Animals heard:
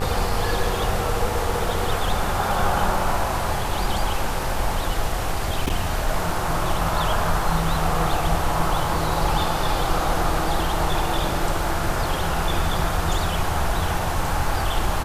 Black-throated Blue Warbler, Red-eyed Vireo